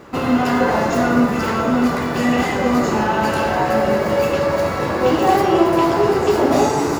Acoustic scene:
subway station